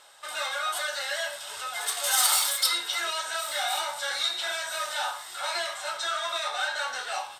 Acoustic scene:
crowded indoor